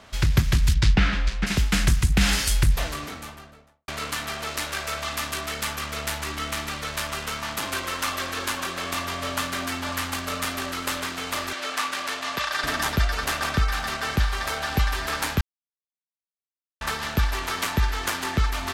cyberpunk heist
Fast paced music part of a series of concept track series called "bad sector" sci-fi
bass, cyberpunk, digital, eguitar, electronic, fast, game, heist, music, noise, payday, sub, synth